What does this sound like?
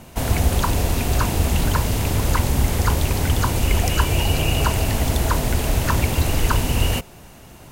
Griffey Park Stream and Birds (noisy)
This recording is a bit noisy because I recorded it at too low a level and the subsequent normalizing of the file brings in a lot of hiss. Besides that, this is another recording at Griffey Park with some sort of animal making a constant sort of clucking noise, birds in the background, one instance of a woodpecker (I think), and the gentle flowing of a brook off to the right. Recorded with my Sony MZ-N707 MD and Sony ECM-MS907 Mic.
nature, brook, ambience, birds